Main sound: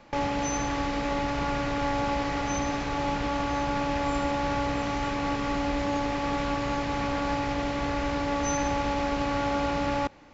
fan